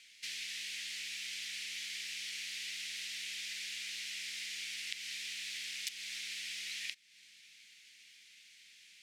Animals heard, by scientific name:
Poecilimon zwicki